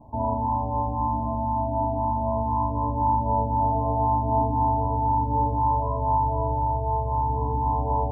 This sample is part of the "SineDrones" sample pack. 2 minutes of pure ambient sine wave. Weird melodies plus a low drone.